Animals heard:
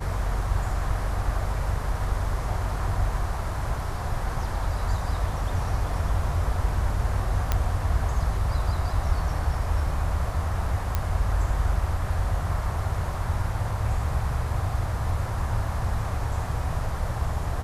American Goldfinch